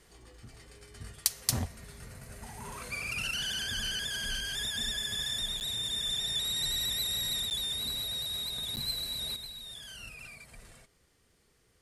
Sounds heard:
hiss